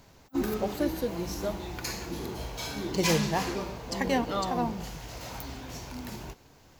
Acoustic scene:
restaurant